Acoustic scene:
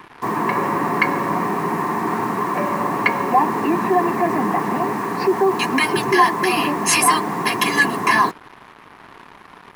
car